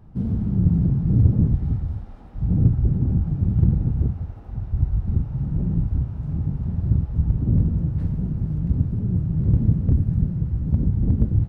WIND BLOWING STEREO
Wind Blowing in the mic
creepy, field-recording, nature, wind, stereo, blowing, ambience